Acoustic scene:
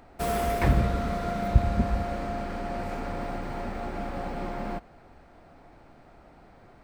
subway